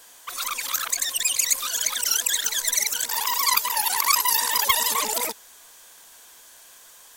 Rewind cassette tape
Rewind radio show on cassette-tape.
Record with a Technics M04 stereo cassette deck, rewind a cassette tape TDK A-60. Sound device Realtek on-board (motherboard M5A 78L-M)
tape-recording, live-recording, rewind, cassette-tape